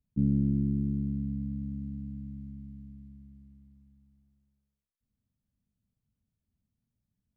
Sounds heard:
bass guitar, guitar, plucked string instrument, musical instrument, music